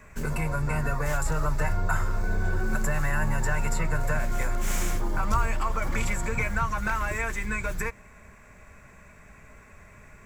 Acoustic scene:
car